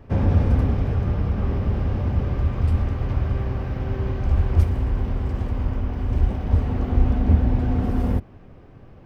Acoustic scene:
car